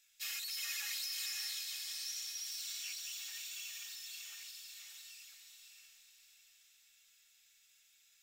Bowed Styrofoam 4
Polystyrene foam bowed with a well-rosined violin bow. Recorded in mono with a Neumann KM 184 small-diaphragm cardioid microphone from 5-10 inches away from the point of contact between the bow and the styrofoam.
harsh-noise, noise, screech, harsh, synthetic, howl, bowed, plastic, bow, high-frequency, polystyrene, polymer, styrofoam